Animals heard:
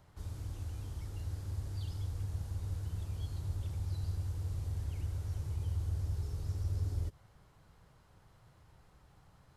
Gray Catbird